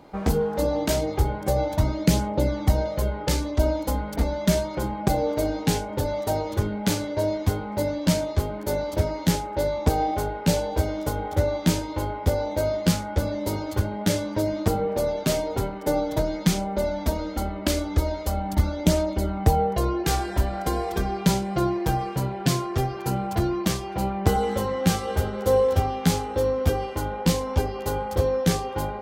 techno pop ambience-piano loop 001
Techno pop ambience-piano loop.
Synths:Ableton live,Silenth1,Kontakt,S3.